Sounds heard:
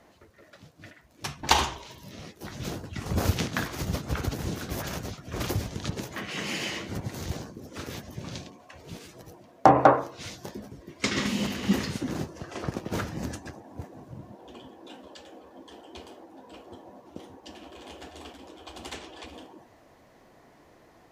cutlery dishes, door open close, footsteps, keyboard typing